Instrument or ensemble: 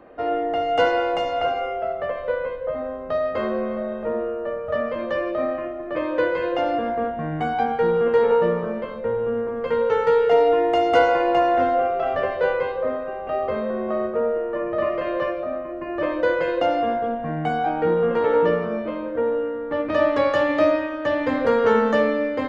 solo piano